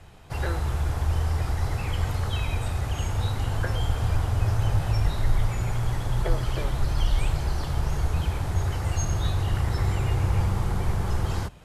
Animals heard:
American Robin, Common Yellowthroat, Song Sparrow